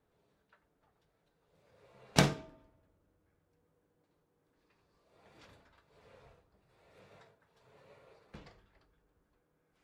Window Moving
Window opening and closing sliding up and down
slam, up, window